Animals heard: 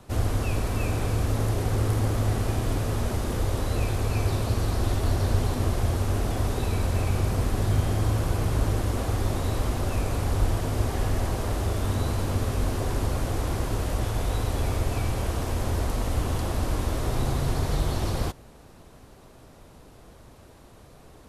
Tufted Titmouse